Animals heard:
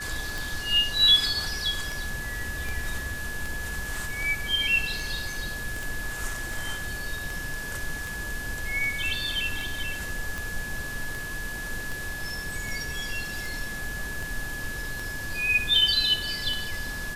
Hermit Thrush, Ovenbird